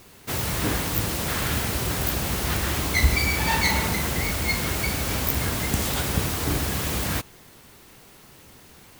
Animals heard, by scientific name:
Phaneroptera nana